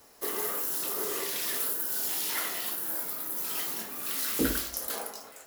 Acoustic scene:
restroom